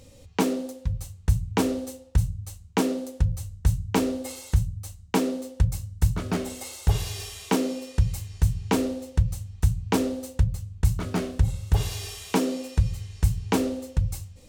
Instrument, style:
drum kit, rock